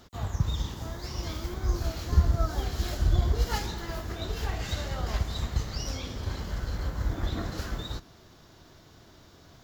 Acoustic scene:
park